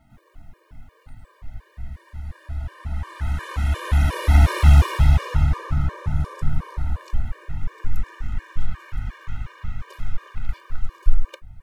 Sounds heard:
car passing by, car, motor vehicle (road), vehicle